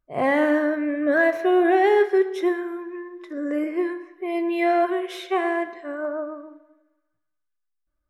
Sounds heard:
female singing, human voice, singing